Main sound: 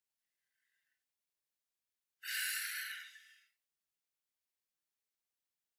sigh